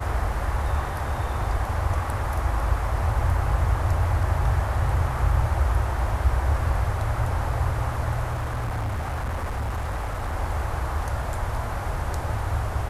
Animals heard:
Blue Jay